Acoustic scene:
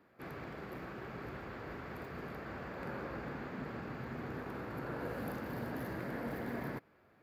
street